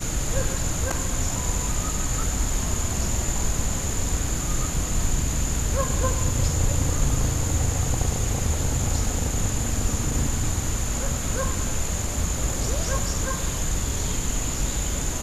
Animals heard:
Rufous-capped Warbler